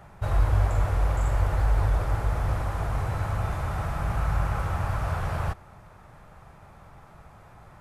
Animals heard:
Northern Cardinal